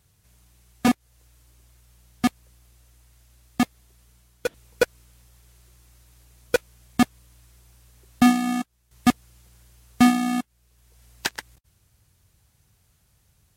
Enjoy. Couldn't find it on the net so made it! Comment if you use it please.
Arcade, Computer, Game, Pong, Tennis